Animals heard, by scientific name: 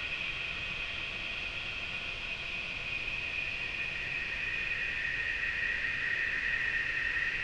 Boana bischoffi, Scinax perereca, Sphaenorhynchus surdus